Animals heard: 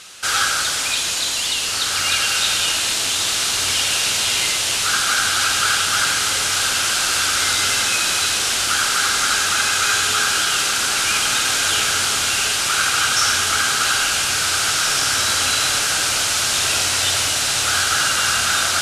American Crow, Black-throated Green Warbler, Hermit Thrush, Ovenbird, Red-eyed Vireo, Scarlet Tanager